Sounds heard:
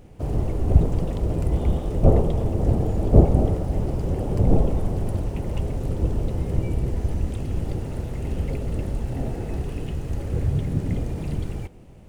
thunder, thunderstorm